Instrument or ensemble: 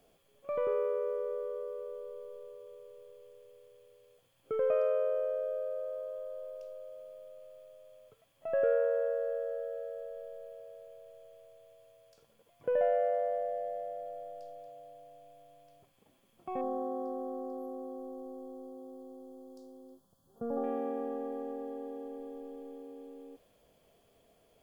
electric guitar